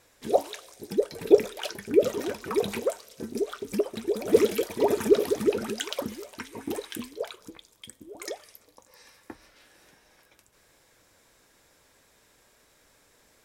bubbling liquid
A large bucket of water and aluminium tube produced the effect of bubbling
mud, liquid, bubbling, cauldron